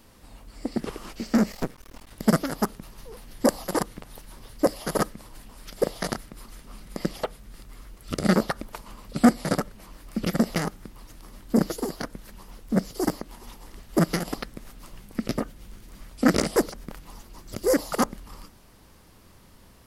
bunny left ear
Bunny has his left ear stroked and makes a purring sound.
snuffles, wheeze, gurgle, purr, rabbit